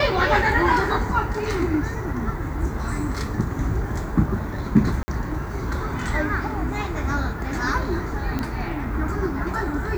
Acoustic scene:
park